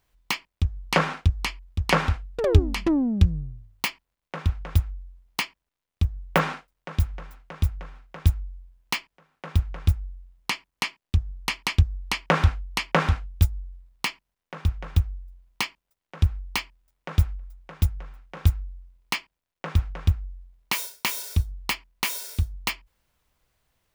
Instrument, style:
drum kit, hiphop